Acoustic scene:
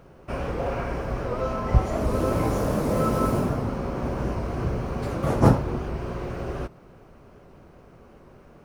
subway